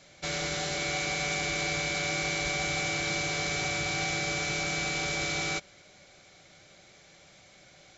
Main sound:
pump